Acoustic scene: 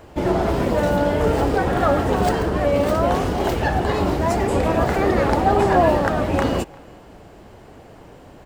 crowded indoor